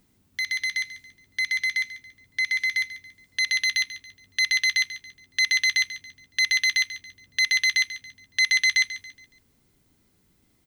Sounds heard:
alarm